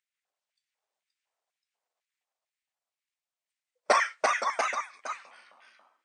A small, multi-part cough, well-suited to denote uncomfortable silence, like a more natural alternative to using crickets to demonstrate a lack of reaction from an audience. Recorded on Blue Snowball for The Super Legit Podcast.